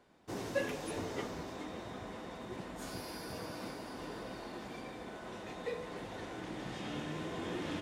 London Underground- Tower Hill tube station ambience
The general ambience of a London tube station: train arriving and departing, and plenty of people. Recorded 17th Feb 2015 at Tower Hill tube station with 4th-gen iPod touch. Edited with Audacity. Shortened version also available.
ambiance, ambience, announcement, arrive, circle, circle-line, depart, district, district-line, field-recording, london, london-underground, metro, mind-the-gap, people, station, subway, talk, tower-hill, train, tube, tube-station, tube-train, underground, voice